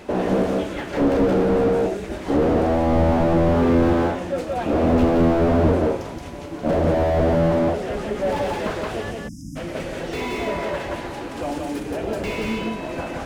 Thimphu Musical Instrument Market - Bhutan
At the weekly bazaar in Thimphu all manner of goods are available including produce, yak meat, dried cheese on a string. From a particular stall one can hear a merchant playing a traditional horn (lingm) to attract business. An Abbot from a local monastery then tries out a percussion gong instrument for potential use at his monastery.
Mini-disc
horn, Thimphu, music, musical, lingm, gong, monk, percussion, Bhutan, Buddha, flute, drum, market, bazaar, Asia, instrument, abbot, rigsar